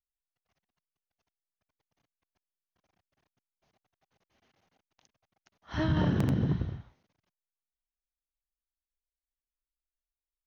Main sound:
sigh